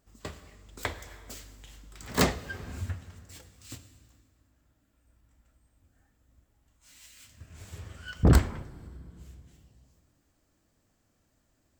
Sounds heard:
footsteps